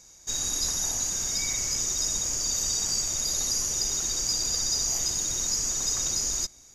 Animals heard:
Spot-winged Antshrike